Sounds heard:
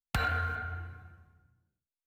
thump and thud